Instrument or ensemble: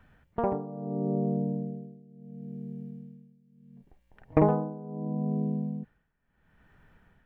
electric guitar